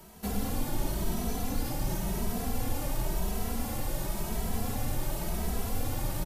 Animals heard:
Black-throated Green Warbler